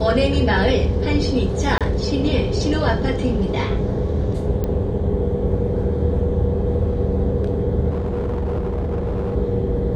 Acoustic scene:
bus